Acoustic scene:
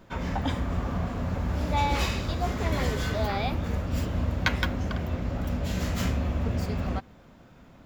restaurant